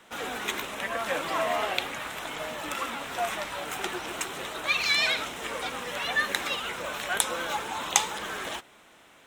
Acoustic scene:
park